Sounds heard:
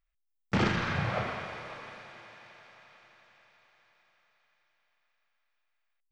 explosion